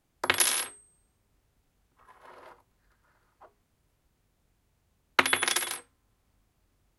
Droping a key on a wooden floor
drop, floor, metal, wood